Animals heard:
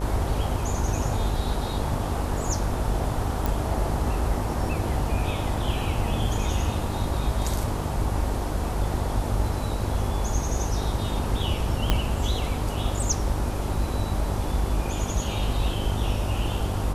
American Robin, Black-capped Chickadee, Northern Cardinal, Scarlet Tanager